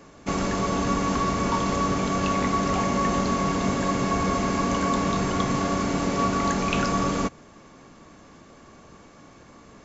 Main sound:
pump